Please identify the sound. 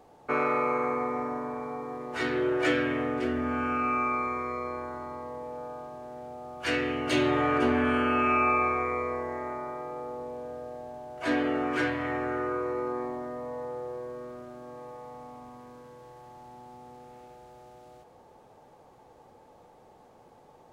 Snippets from recordings of me playing the tanpura.
The strings are tuned to B, D, G and E, so would work well in the keys of G or E minor.
I noticed that my first pack of tanpura samples has a bit of fuzzy white noise so in this pack I have equalized - I reduced all the very high frequencies which got rid of most of the white noise without affecting the low frequency sounds of the tanpura itself.
Please note this is the tanpura part of an instrument called the Swar Sangam which combines the Swarmandal (Indian Harp) and the Tanpura, it is not a traditional tanpura and does sound slightly different.